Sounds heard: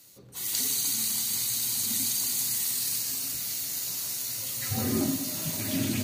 running water, toilet flushing